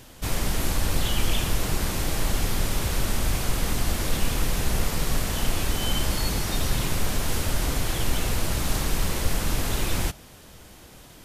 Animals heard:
Hermit Thrush, Red-eyed Vireo